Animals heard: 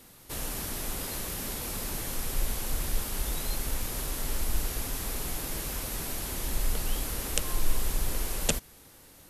Hawaii Amakihi